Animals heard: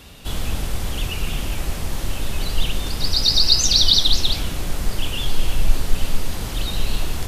Chestnut-sided Warbler, Red-eyed Vireo